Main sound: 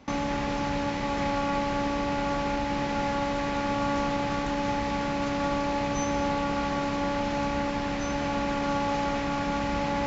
fan